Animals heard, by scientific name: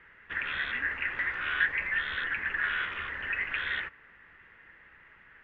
Boana bischoffi, Leptodactylus latrans, Scinax perereca, Sphaenorhynchus surdus